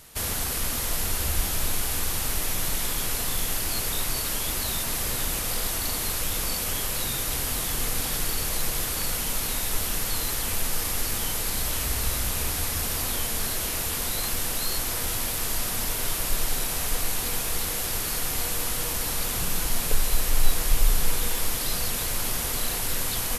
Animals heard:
Eurasian Skylark, Hawaii Amakihi